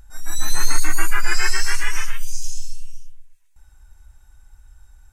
Custom Lex Matrix FX - Nova Sound
Kick, Custom, Rhythm, NovaSound, House, Lex, XBass, Loop, Dru, Propellerheads, Kit, FX